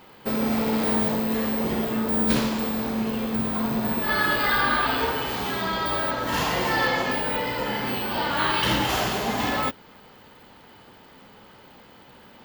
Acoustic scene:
cafe